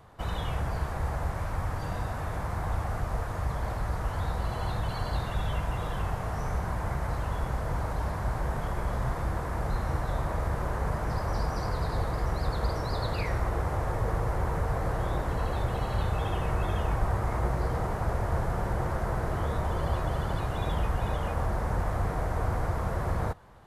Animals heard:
Common Yellowthroat, Veery, Yellow Warbler